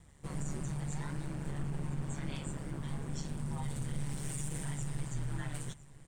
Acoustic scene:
bus